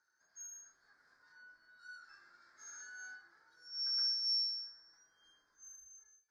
Boat Chain Creaking
Creaking of the chains of the Boats at porto antico in Genova as they were moving slightly to the very slow tide. A conversation between boats.